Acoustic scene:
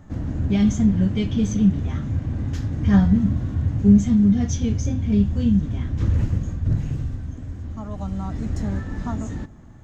bus